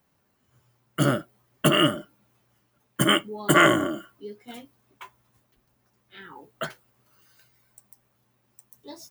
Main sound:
cough